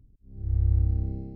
strength respawn
video game sounds games